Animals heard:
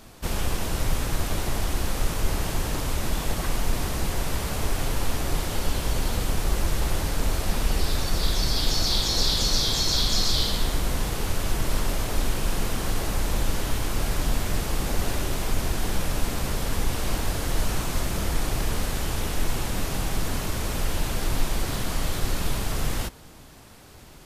Ovenbird